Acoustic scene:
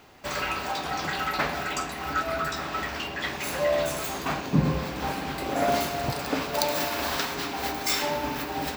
restroom